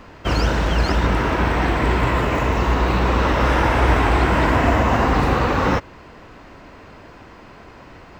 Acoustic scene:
street